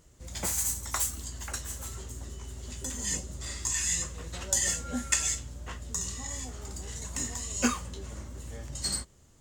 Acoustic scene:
restaurant